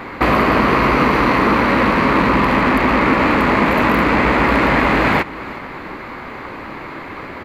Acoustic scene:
street